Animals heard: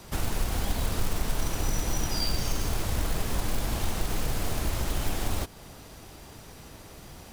Black-throated Green Warbler